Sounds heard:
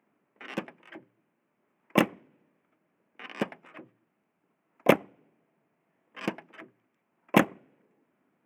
motor vehicle (road), vehicle